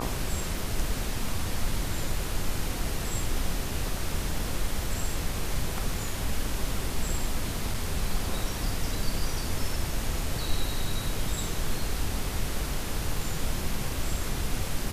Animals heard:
Brown Creeper, Winter Wren